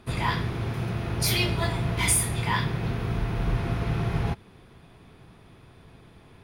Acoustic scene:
subway